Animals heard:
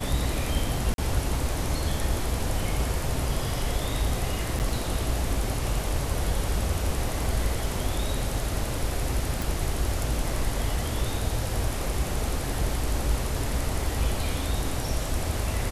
Gray Catbird